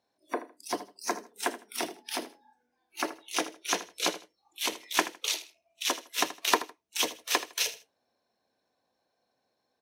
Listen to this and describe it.
Cắt Hành Lá
Sound cut onion leaf use knife. Record use Sharp smart phone AndiodOne. 2020.01.29 09:30.
onion, knife